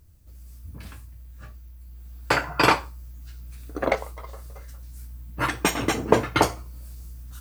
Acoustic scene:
kitchen